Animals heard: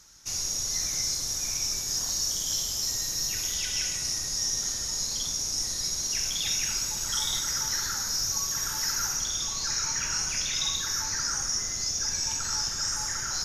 Black-faced Antthrush, Buff-breasted Wren, Hauxwell's Thrush, Thrush-like Wren